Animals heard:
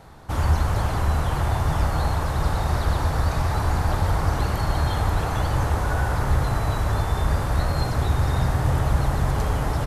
American Goldfinch, Black-capped Chickadee